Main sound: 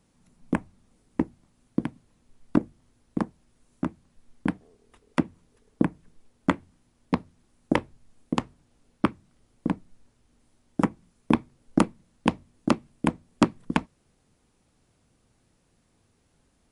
footsteps